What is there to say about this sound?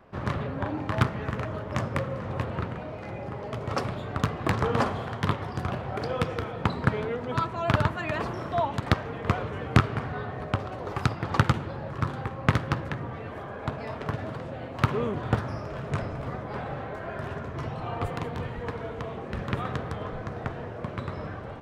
BASKETBALL WARMUPS 2A
Team warms up in gym with small crowd. Sennheiser shotgun, Tascam 60d.